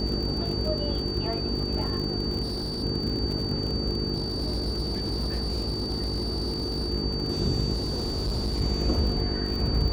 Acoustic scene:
subway